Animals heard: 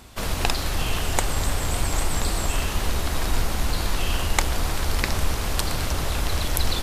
Black-and-white Warbler, Ovenbird, Scarlet Tanager